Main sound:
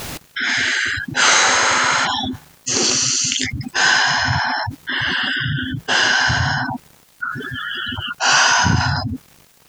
sigh